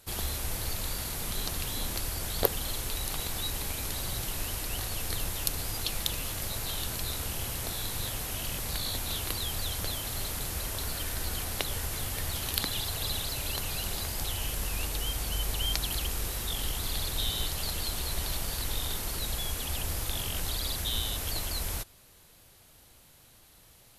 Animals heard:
Eurasian Skylark